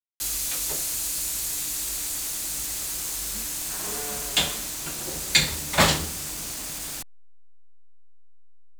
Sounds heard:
train, rail transport, vehicle